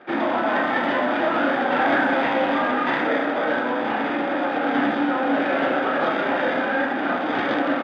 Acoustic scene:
cafe